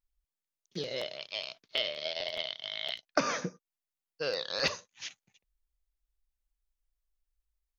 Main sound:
throat clearing